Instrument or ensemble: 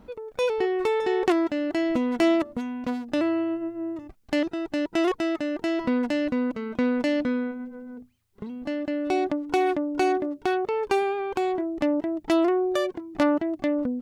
acoustic guitar